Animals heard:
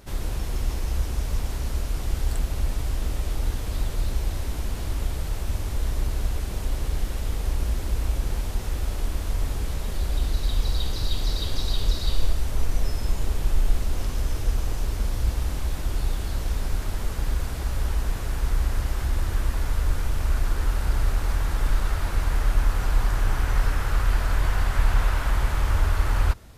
Black-throated Green Warbler, Ovenbird, Yellow-rumped Warbler